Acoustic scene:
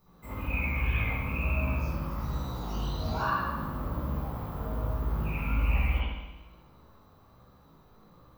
park